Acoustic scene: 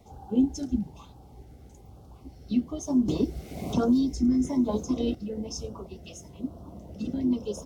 subway